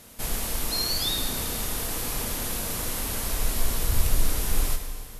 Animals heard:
Hawaii Amakihi